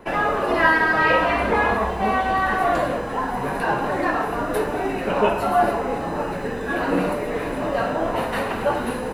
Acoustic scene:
cafe